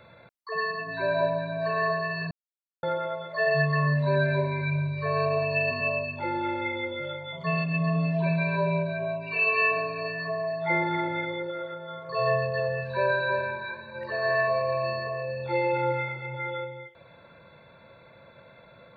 Audacity effects on tone and noise.
Forgiveness is a strength.
Audacity, Basic, Bing, Bong